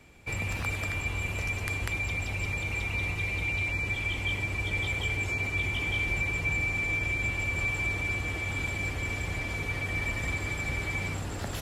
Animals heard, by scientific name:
Quesada gigas